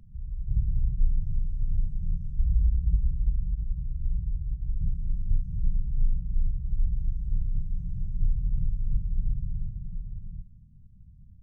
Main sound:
thunder